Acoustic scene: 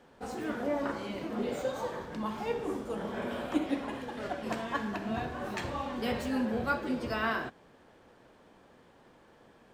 restaurant